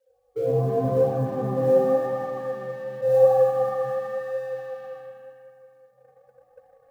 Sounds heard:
keyboard (musical), musical instrument, music